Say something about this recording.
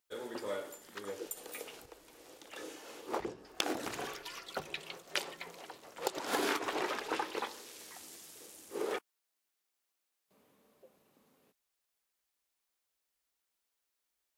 Recording of me pulling a keg out of a tub of water and putting it back in with a rode NT1-A condenser.
mud, muddy, slosh, Wet, sloshing